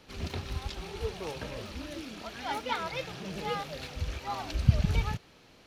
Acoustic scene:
park